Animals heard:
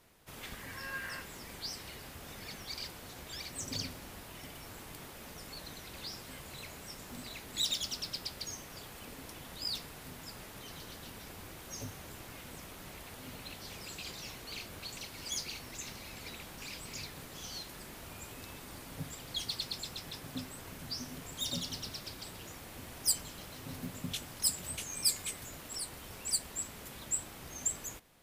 Baglafecht Weaver, Red-headed Weaver, Speckled Mousebird